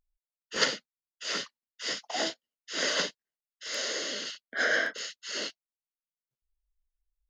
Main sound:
sniff